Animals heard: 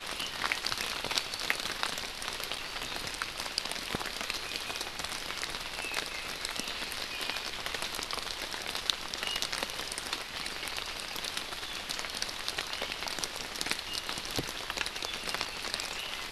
Apapane, Iiwi, Red-billed Leiothrix